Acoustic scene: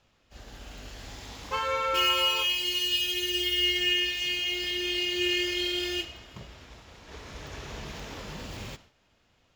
street